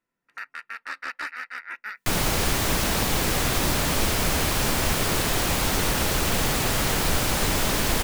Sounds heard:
laughter, human voice